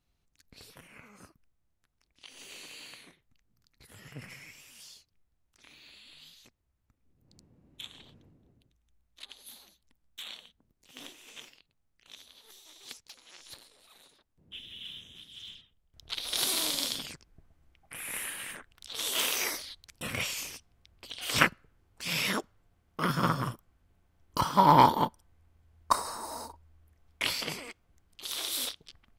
Something to create spider sounds from I hope